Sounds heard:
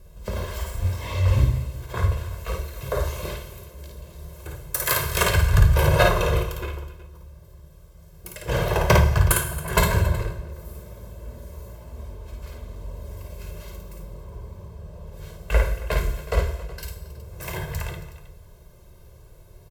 footsteps, window open close